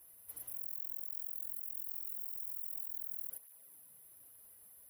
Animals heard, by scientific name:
Roeseliana roeselii